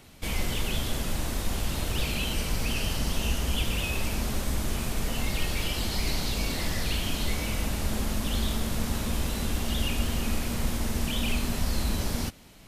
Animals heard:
Black-throated Blue Warbler, Chestnut-sided Warbler, Ovenbird, Red-eyed Vireo, Rose-breasted Grosbeak, Scarlet Tanager, Veery